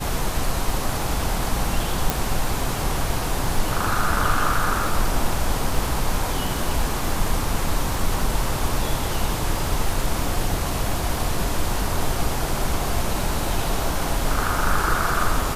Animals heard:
Hairy Woodpecker